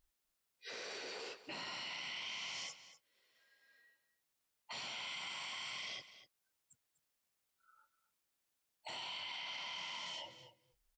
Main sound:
sigh